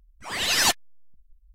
Spacey Quick 2
sci fi flourish - a quicky alt
science, laser, sci-fi, alien, science-fiction, teleport